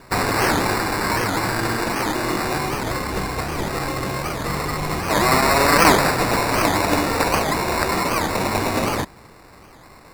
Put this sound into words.
Sound from Douz street